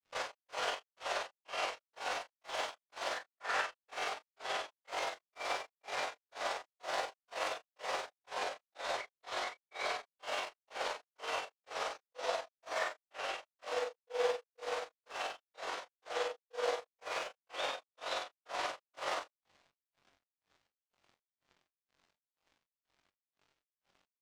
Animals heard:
Mourning Dove, Red-bellied Woodpecker, unidentified bird